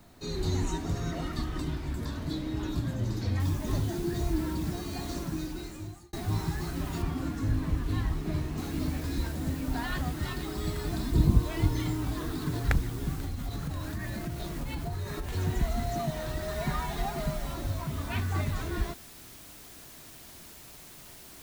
Lively Beach in Grand Gaube, Mauritius
People talking, eating, celebrating, playing and swimming on a beach in Grand Gaube, Mauritius.
Africa, Beach, Island, Mauritius, Party, People, Social